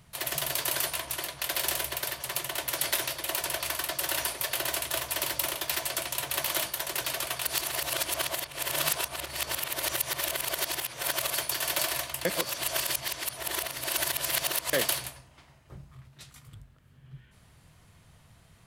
In Man of La Mancha a moving stairway descends to the stage. I made a loop of chain hung over a catwalk railing, and running over a peace of conduit. I recorded the sound as a stage hand ran the chain over the rail. Chains Reversed is the reversed version. I played both versions at the same time and stopped it with the Stairway down sound.
Catwalk, ManOfLaMancha, Moving, Stairway